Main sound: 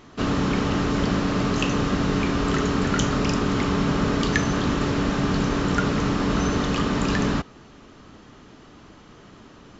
pump